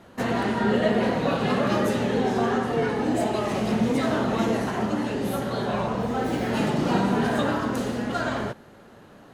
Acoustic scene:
crowded indoor